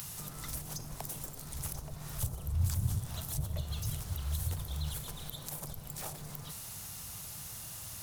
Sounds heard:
walk and footsteps